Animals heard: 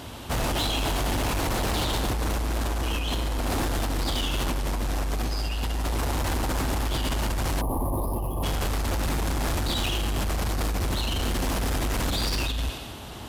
Red-eyed Vireo